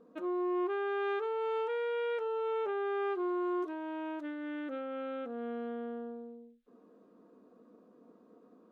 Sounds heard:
wind instrument and woodwind instrument, musical instrument, music